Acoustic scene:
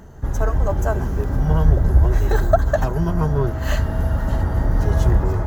car